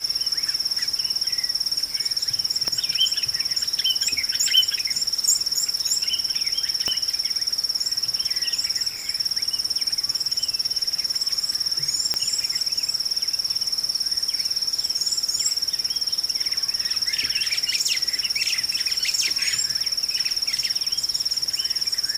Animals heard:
Common Bulbul, Red-cheeked Cordonbleu, White-browed Sparrow-Weaver